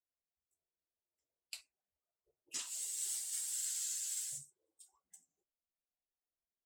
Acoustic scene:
restroom